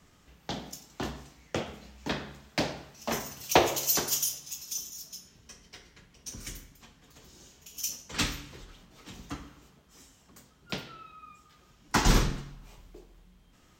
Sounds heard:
door open close, footsteps, keychain